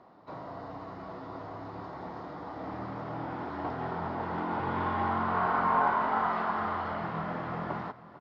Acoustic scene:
street